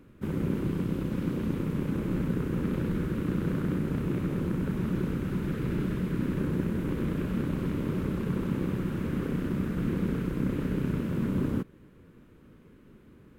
Lentokone, potkurikone, rullaus, nousu, lähtö / An aeroplane, passenger plane, propeller aircfaft, DC-3, Dakota, taxing, taking off
Matkustajakone DC-3 (Dakota). Rullaus kiitoradan päähän, lähtö nousuun, nousu ilmaan, etääntyy.
Paikka/Place: Suomi / Finland / Kouvola, Utti
Aika/Date: 04.04.1978
Aeroplane, Air-travel, Aviation, Field-Recording, Finland, Finnish-Broadcasting-Company, Ilmailu, Lentokoneet, Potkurikoneet, Soundfx, Suomi, Takeoff, Tehosteet, Yle, Yleisradio